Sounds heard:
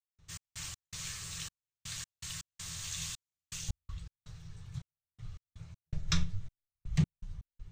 door open close, running water